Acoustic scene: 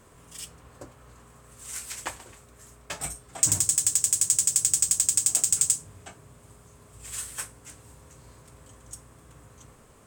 kitchen